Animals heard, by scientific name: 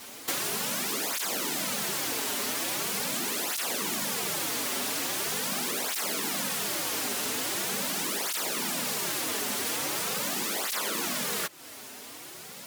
Chorthippus mollis